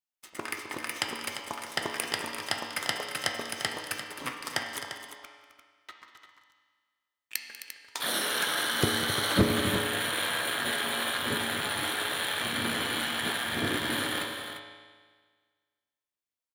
A mono field-recording of a Coleman petrol (gasoline) camping stove being pumped with air to provide pressure in the tank, the valve is then opened and the fuel is ignited. Rode NTG-2 > FEL battery pre-amp > Zoom H2 line in.
fire, burn, ignition, field-recording, flame, burning, mono, petrol, stove, burner, gasoline, combustion